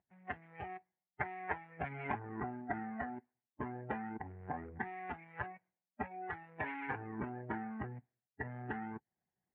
gl-electro-bass-loop-003
This loop is created using Image-Line Morphine synth plugin
trance, loop, electro, synth, electronic, dance, bass